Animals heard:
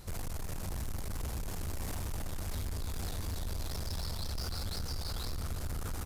American Crow, Common Yellowthroat, Ovenbird